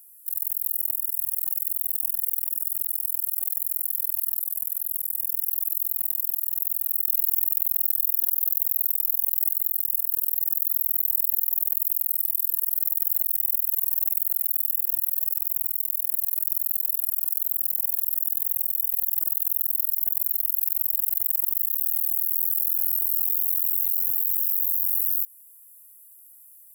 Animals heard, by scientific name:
Polysarcus denticauda